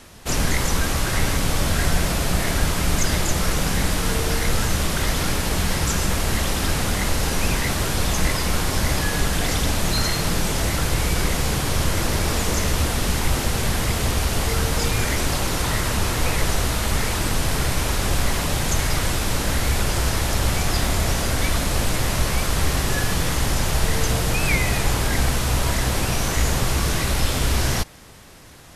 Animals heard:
Keel-billed Toucan, Long-tailed Manakin, Yellow-crowned Euphonia